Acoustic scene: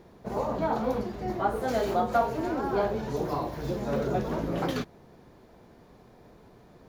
crowded indoor